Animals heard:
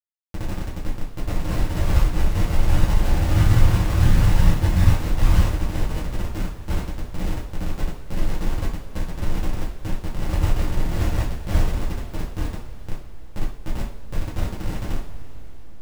Canada Goose